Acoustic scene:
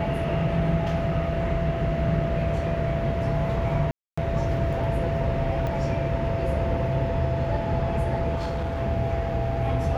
subway